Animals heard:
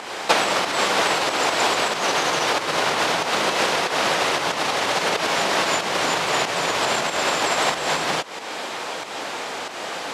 Golden-crowned Kinglet